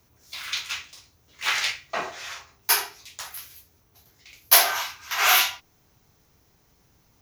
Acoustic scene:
restroom